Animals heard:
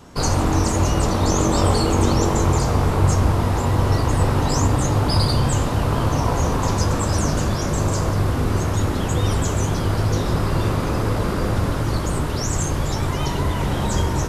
Rufous-capped Warbler, Tropical Kingbird